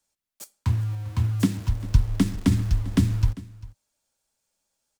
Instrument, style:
drum kit, rock